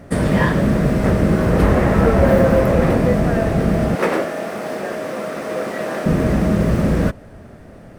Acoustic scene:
subway